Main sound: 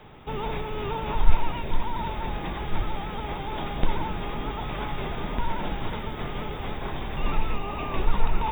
mosquito